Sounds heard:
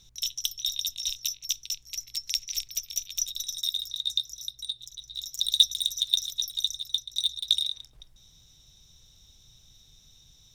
bell